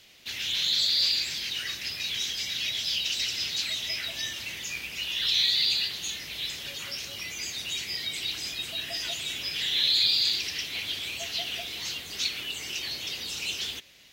20080322.joyful spring.00
field spring ambiance with lots of birds singing (hoopoe blackcap great-tit serin), occasional planes overheading and dogs barking. Recorded near Carcabuey (Cordoba, S Spain). These files named joyful.spring are cut from a single longer recording an can be pasted together